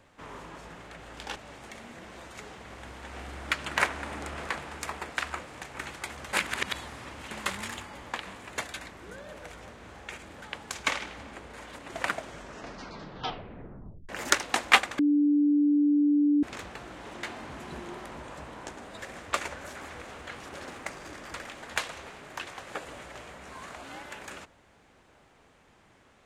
Skateboarders, BMX freestylers and roller bladers all having a good time at the skate park in Brussels City Center on this late sunny autumn afternoon. Doens't get much more urban then this. Equipment note: Pearl MSH-10 microphone via Sound Devices 302 field mixer to Sound Devices 702 recorder. MS recording decoded to AB stereo at the mixer stage. Some low cut EQ and limiting applied.
city, skaters, atmosphere, outdoor, citynoise